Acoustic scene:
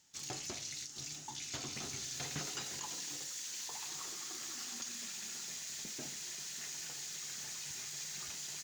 kitchen